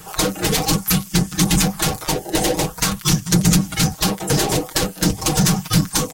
underworld march
a HEAVILY processed tapping on a table sound
processed, beat, experimental